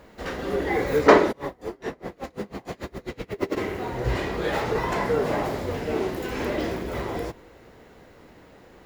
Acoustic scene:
crowded indoor